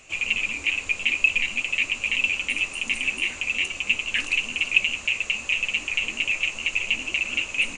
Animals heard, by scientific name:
Boana bischoffi, Leptodactylus latrans, Sphaenorhynchus surdus